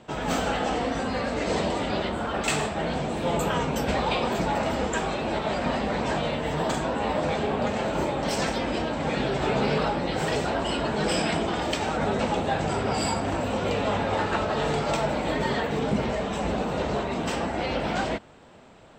Singaporian Food court ambience
Recorded on a recent trip to Singapore in one of the many food courts there. This is an ambience of the food court with loads of people having their lunch.
hall, food-court, people, crowd, ambience, ambient, ambiance, singapore, chatting, food, noise